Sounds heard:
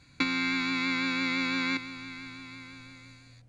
keyboard (musical), musical instrument, music